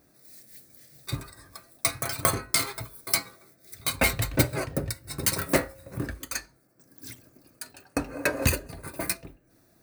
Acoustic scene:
kitchen